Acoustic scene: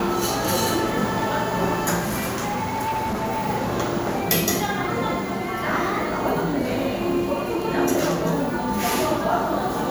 cafe